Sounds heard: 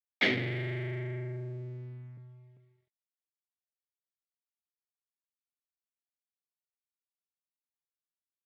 guitar, plucked string instrument, musical instrument, music